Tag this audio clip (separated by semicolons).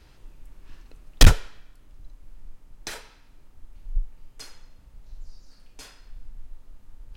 mouth; spit; OWI